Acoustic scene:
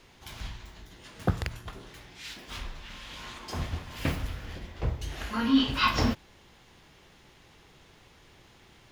elevator